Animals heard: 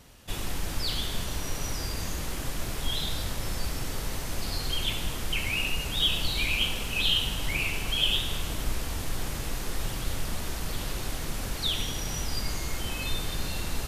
Black-throated Green Warbler, Blue-headed Vireo, Hermit Thrush, Red-eyed Vireo, Scarlet Tanager